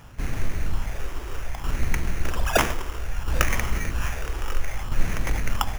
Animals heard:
Eastern Chipmunk, Red-eyed Vireo, Scarlet Tanager